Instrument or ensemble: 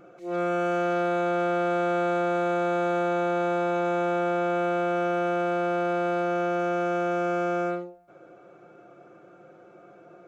alto saxophone